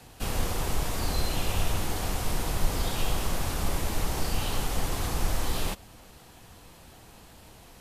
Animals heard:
Eastern Wood pewee, Red-eyed Vireo